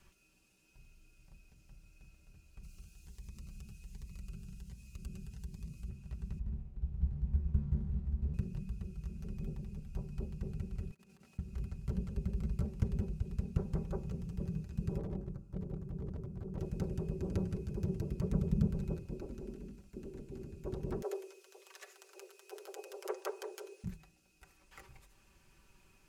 Tray Lid Rumbling
plastic, replicate, rumbling, Tapping, tray